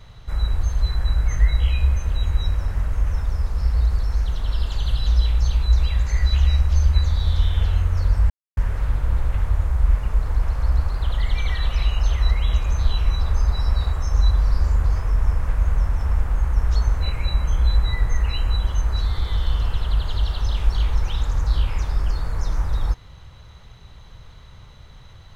...well, the title says it all...not very exciting...but I uploaded the track anyway, as the location and the wonderfull spring weather were just right. Shure WL183 microphones, FEL preamp into Olympus LS-10.